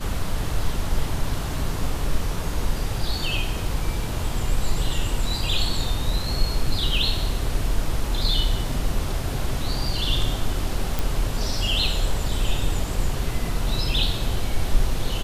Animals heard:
Black-and-white Warbler, Black-throated Green Warbler, Eastern Wood pewee, Ovenbird, Red-eyed Vireo